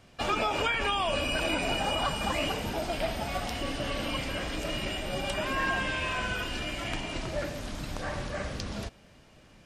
Cyclists Protest in June 2014, Chile
bicycle, demonstration, political, protest, protest-march, shouting